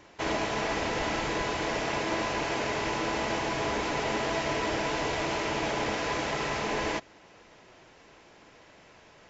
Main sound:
fan